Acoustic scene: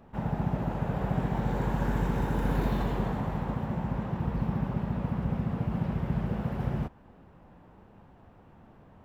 street